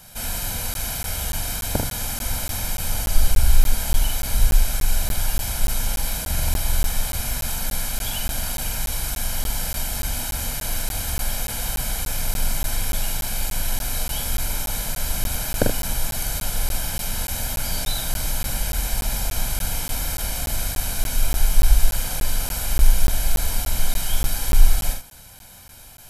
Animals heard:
Hawaii Amakihi